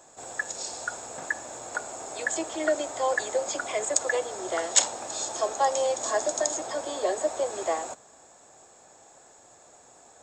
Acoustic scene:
car